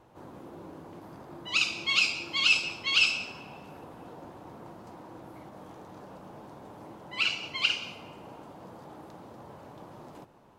Tawny Owl - Female
A night field-recording of a Female Tawny Owl.
Tawny, Owl, Night-time, Kewick, Ambience